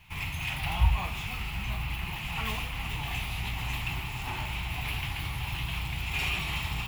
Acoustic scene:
crowded indoor